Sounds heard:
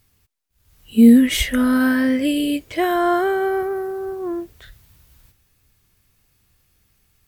female singing, human voice, singing